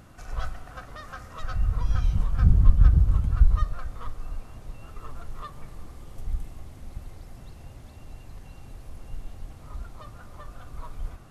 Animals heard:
Canada Goose, Tufted Titmouse